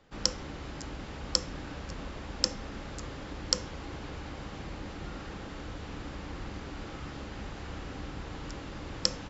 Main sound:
valve